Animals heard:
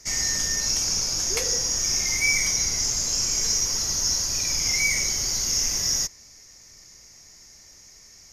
Amazonian Motmot, Hauxwell's Thrush, Spot-winged Antshrike